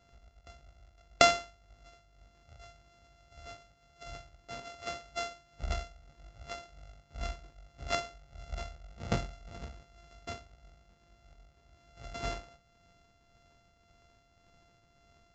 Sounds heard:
footsteps, light switch, window open close